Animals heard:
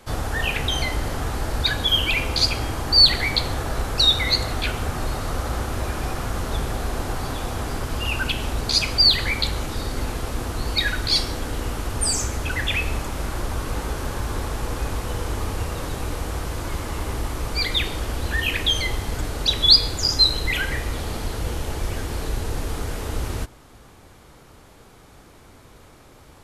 Gray Catbird